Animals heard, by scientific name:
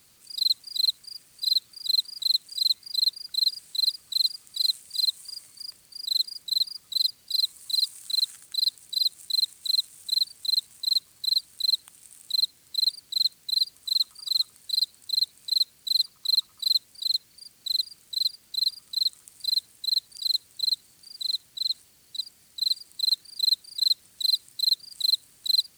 Gryllus campestris